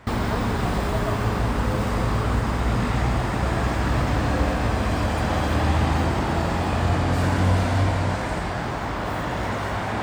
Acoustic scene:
street